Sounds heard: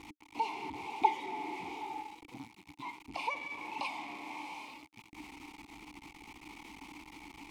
cough, respiratory sounds